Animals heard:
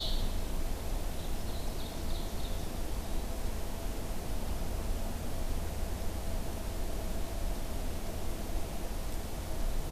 Ovenbird